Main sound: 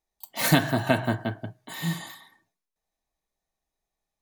laughter